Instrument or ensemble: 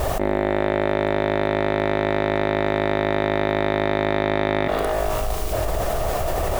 accordion